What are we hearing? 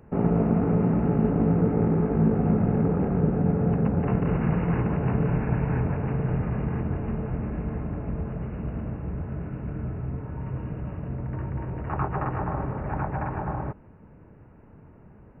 slow dark granulated drone sound with lots of delay and reverb, more low tones
dark, drone, menacing, spooky